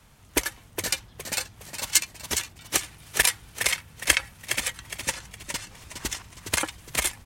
Garden Shovel
Spitting with shovel in soil, gardening